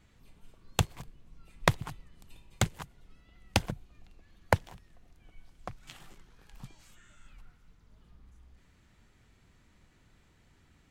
Punching rubber tire
This was recorded with an H6 Zoom recorder at Zita park where I hit a tire giving an almost squeaky/cartoonish sound effect, the tire itself was recycled as a shock absorber for a see-saw.
hitting, impact, OWI, punching, strike, striking, tire